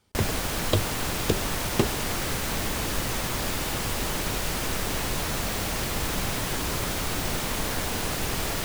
Footsteps-Stairs-Wooden-Hollow-02
This is the sound of someone walking/running up a short flight of wooden basement stairs.